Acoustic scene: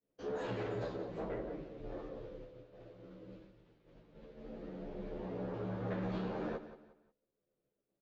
elevator